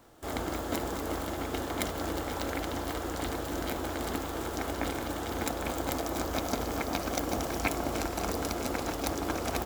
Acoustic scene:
kitchen